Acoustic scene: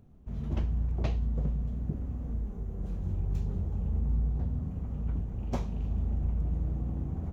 bus